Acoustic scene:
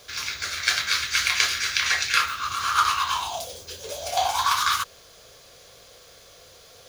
restroom